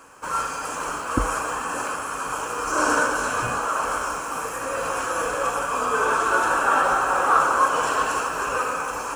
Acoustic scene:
subway station